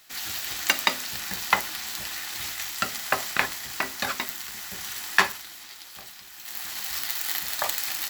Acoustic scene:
kitchen